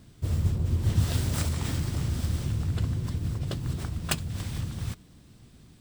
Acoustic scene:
car